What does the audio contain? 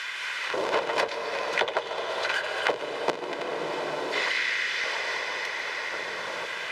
Here you go, some free stuff to spice up your vids.
I accidentally hit my picture frame next to my bed with the blanket causing it to fall between the bed and the wall.
MIC: Samsung C01U pro.